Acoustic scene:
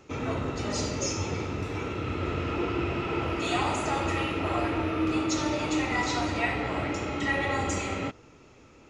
subway station